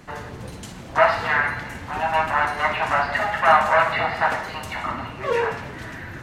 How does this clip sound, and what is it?
Downtown LA 07
One in a set of downtown los angeles recordings made with a Fostex FR2-LE and an AKG Perception 420.
street, angeles, downtown, urban, field-recording, traffic, ambient, field, ambience, city, people, recording, los